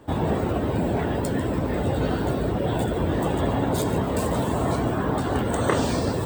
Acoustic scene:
residential area